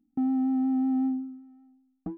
Basic triangle wave 2 C4
This sample is part of the "Basic triangle wave 1" sample pack. It is a
multisample to import into your favorite sampler. It is a really basic
triangle wave, but is some strange weirdness at the end of the samples
with a short tone of another pitch. In the sample pack there are 16
samples evenly spread across 5 octaves (C1 till C6). The note in the
sample name (C, E or G#) does indicate the pitch of the sound. The
sound was created with a Theremin emulation ensemble from the user
library of Reaktor. After that normalizing and fades were applied within Cubase SX.
basic-waveform, experimental, multisample